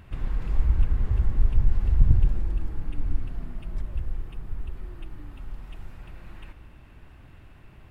FX RoadNoises
Driving around/parking with a mic pointed out the window, for background for an audio drama. Windows roll up and down.
car, street, road, traffic, field-recording, driving